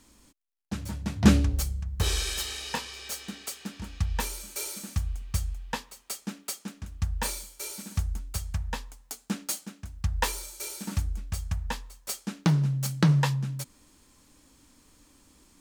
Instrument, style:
drum kit, funk